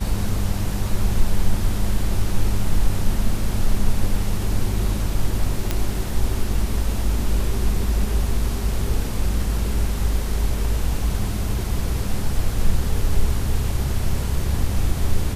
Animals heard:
Hermit Thrush